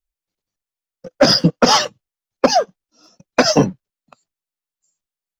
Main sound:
cough